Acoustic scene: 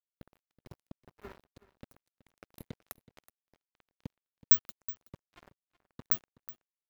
park